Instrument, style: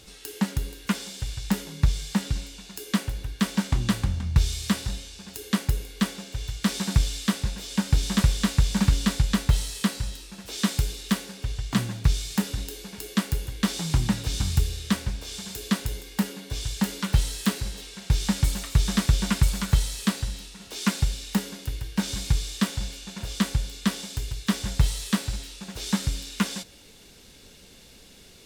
drum kit, afrobeat